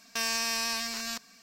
Multisamples of a green plastic kazoo in front of a cheap Radio Shack clipon condenser. Load into your sampler and kazoo the night away! DO high
free, kazoo, multisample, sample, sound